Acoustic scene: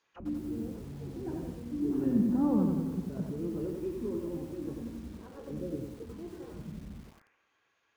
park